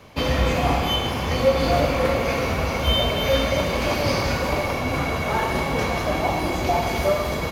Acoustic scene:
subway station